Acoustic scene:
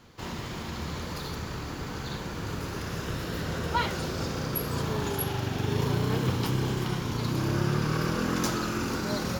residential area